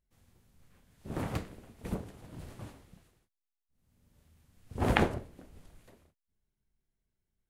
Various cloth flaps or flumpfs. Foley sound of a cotton bedsheet rapidly lifted into the air. Originally recorded as a parachute opening sound.
cloth, fabric, flap, flumpf